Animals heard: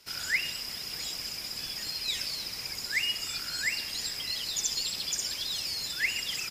Slate-colored Boubou